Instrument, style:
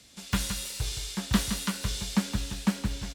drum kit, rock